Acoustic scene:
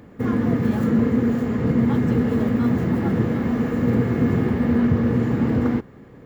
subway